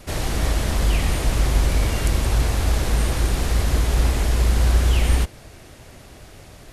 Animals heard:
Veery